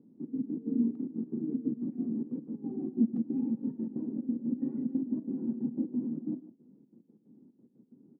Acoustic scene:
park